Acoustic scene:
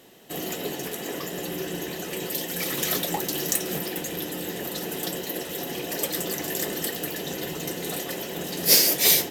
restroom